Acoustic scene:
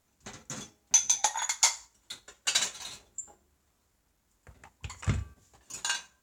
kitchen